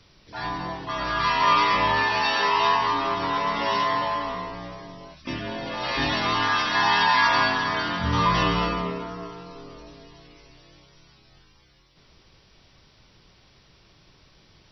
Metallic Discord Bells